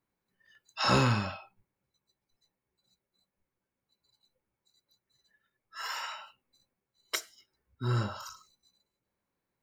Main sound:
sigh